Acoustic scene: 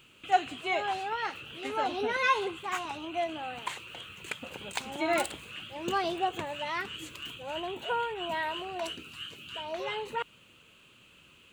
park